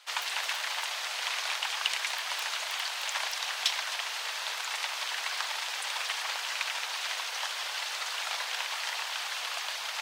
Thunderstorm aftermath. Sounds of a thunderstorm about 10 minutes after it left the area. So low rumbles and rain dripping. The sound was recorded using a YAMAHA AUDIOGRAM6 connected to a RadioShack brand Vocal Microphone.